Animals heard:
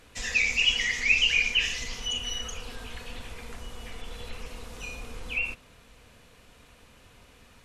Iiwi, Red-billed Leiothrix